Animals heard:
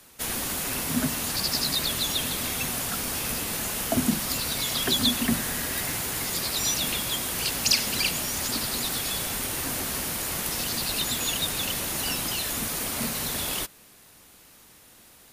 Red-backed Scrub-Robin, White-browed Sparrow-Weaver